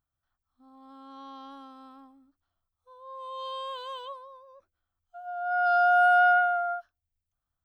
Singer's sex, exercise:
female, long tones